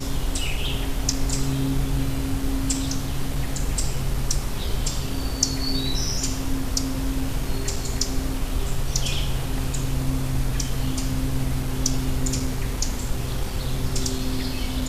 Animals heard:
Black-throated Green Warbler, Ovenbird, Red-eyed Vireo